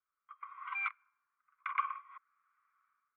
buzzer feeback
The feedback when hanging up the phone of a door buzzer. Recorded outdoor with a zoom H4 and a sennheizer long gun microphone.
buzzer, door